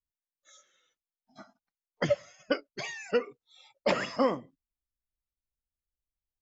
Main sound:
cough